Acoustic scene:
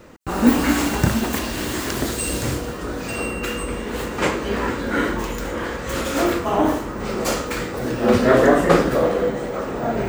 cafe